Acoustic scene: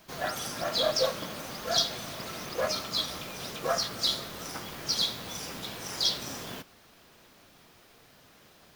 park